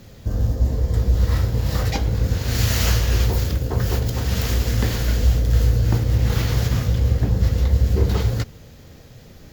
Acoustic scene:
elevator